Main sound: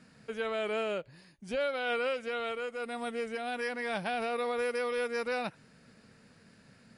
laughter